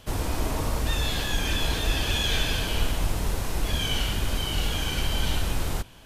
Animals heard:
Blue Jay, Red-breasted Nuthatch